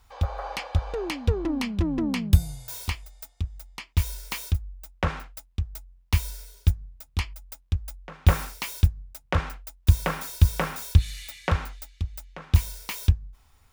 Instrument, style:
drum kit, rock